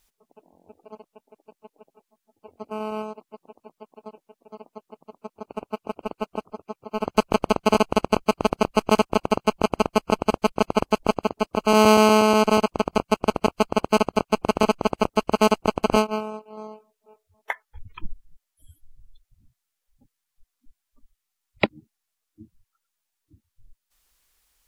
Recorded with a laptop and my cell phone this is the sound you have all heard before. Use it wisely, I suspect it will take off like that richard hung song.
glitch, buzz